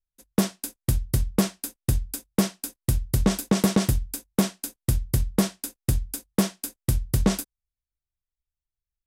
just a short drum loop :)